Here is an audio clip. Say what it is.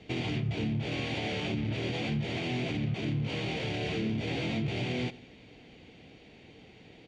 REV LOOPS METAL GUITAR 9
rythum guitar loops heave groove loops